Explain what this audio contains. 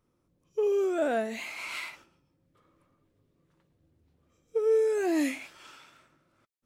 Bocejo/Efeito sonoro gravado nos estúdios de áudio da Universidade Anhembi Morumbi para a disciplina "Captação e Edição de áudio" do cruso de Rádio, Televisão e internet pelos estudantes: Bruna Bagnato, Gabriela Rodrigues, Michelle Voloszyn, Nicole Guedes, Ricardo Veglione e Sarah Mendes.
Trabalho orientado pelo Prof. Felipe Merker Castellani.